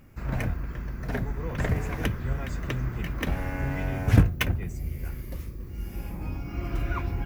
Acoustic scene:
car